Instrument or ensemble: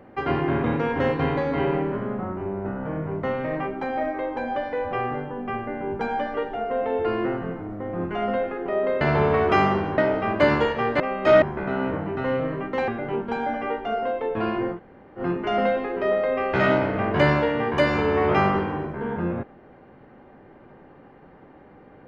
solo piano